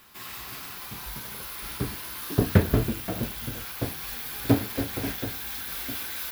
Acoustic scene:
kitchen